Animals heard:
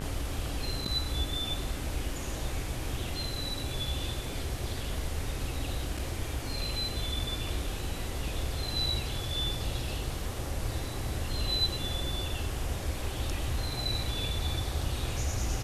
Black-capped Chickadee